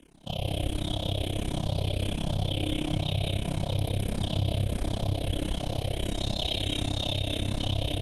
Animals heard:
Blue Jay, Red-eyed Vireo, Scarlet Tanager